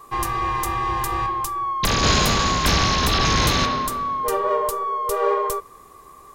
Monotribe and Prophet 08 Jam 2 (Dub etc)
Youssef and Rutger having fun with analogue synths.
analog, analogue, arp, arpeggiator, arpeggio, beat, drone, dub, dubstep, experimental, freestyle, jam, minimal-music, noise, psychedelic, sci-fi, science-fiction, space, spacesynth, synth, synthesizer, trip, trippy